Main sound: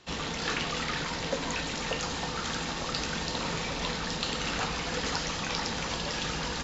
pump